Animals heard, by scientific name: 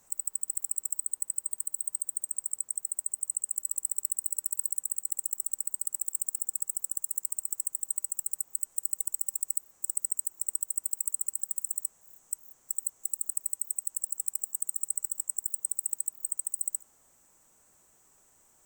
Decticus albifrons